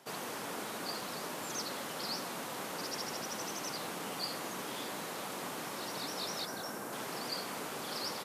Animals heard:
Dusky Flycatcher, MacGillivray's Warbler, Mountain Chickadee, Mountain Quail